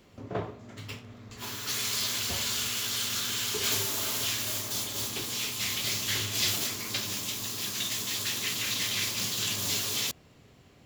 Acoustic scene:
restroom